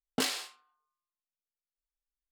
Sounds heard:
snare drum, drum, percussion, musical instrument, music